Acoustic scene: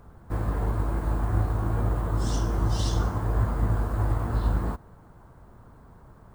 park